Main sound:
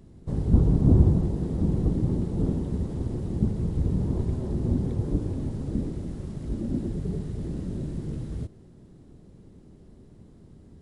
thunder